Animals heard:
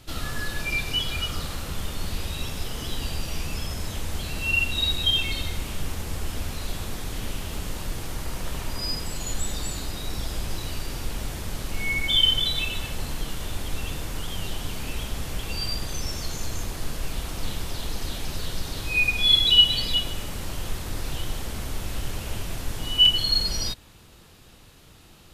Hermit Thrush, Ovenbird, Red-eyed Vireo, Scarlet Tanager, Winter Wren